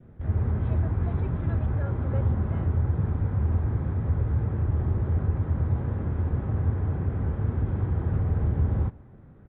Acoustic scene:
car